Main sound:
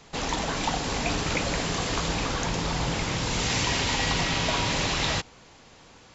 pump